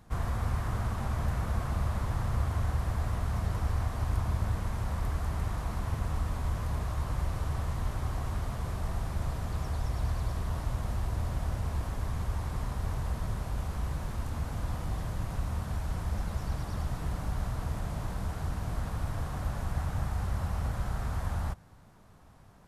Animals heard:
Yellow Warbler